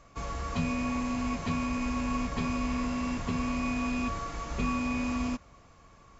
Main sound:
slide rail